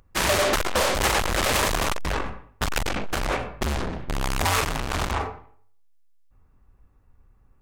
Unknown and very loud sound...
Made with one modular SunVox project
boom, booming, distortion, explosion, loud